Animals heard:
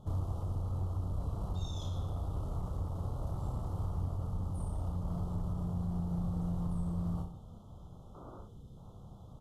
Blue Jay, White-throated Sparrow